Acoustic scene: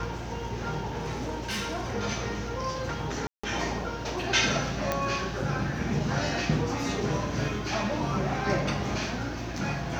crowded indoor